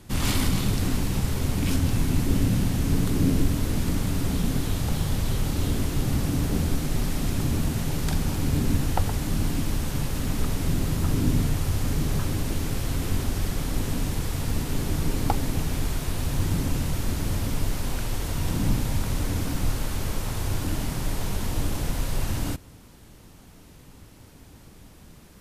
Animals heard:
Ovenbird